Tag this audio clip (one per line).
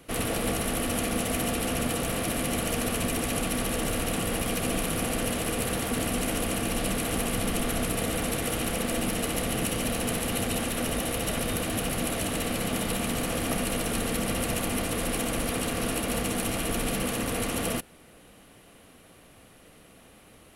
computer
cooler
factory
industrial
machine
machinery
mechanical
noise